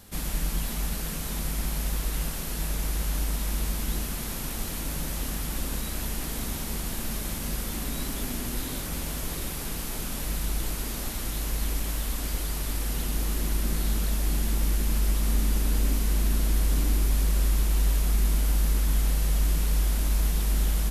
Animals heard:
Eurasian Skylark, Warbling White-eye